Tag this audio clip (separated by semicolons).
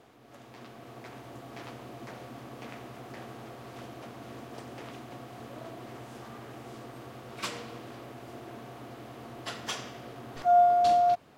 elevator; hospital